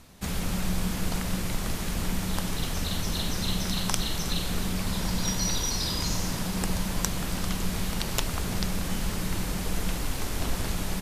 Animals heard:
Black-throated Green Warbler, Ovenbird